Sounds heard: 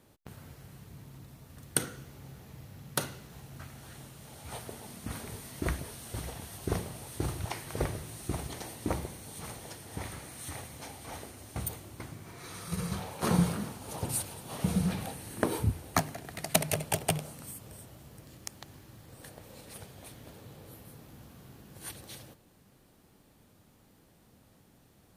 footsteps, keyboard typing, light switch